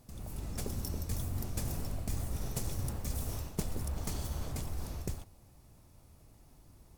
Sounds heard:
waves and surf, ocean, water